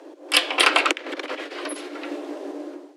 closet door open
closet, door, open